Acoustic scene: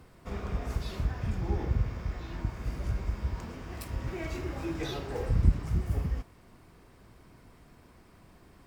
residential area